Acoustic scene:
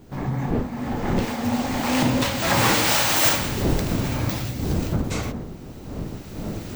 elevator